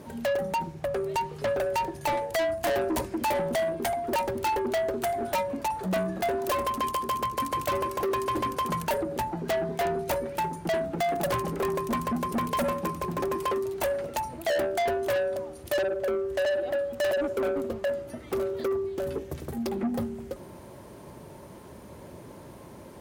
Barton Springs Marimba
Kids playing a marimba in a playground at Barton Springs, Austin, Texas
Recorded 2015-01-24 17-06-43
austin, barton-springs, marimba, playground, texas